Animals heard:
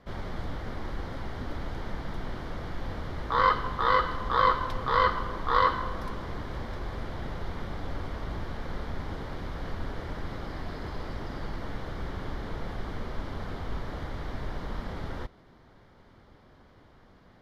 Common Raven, Orange-crowned Warbler